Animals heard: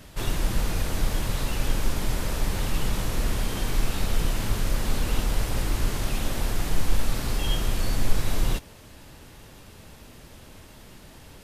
Hermit Thrush, Red-eyed Vireo